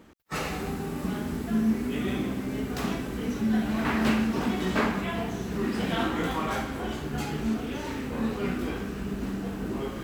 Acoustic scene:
restaurant